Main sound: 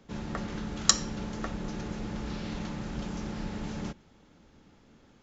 valve